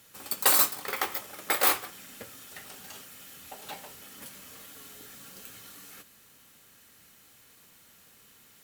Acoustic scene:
kitchen